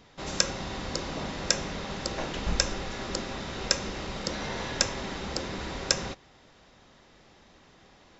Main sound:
valve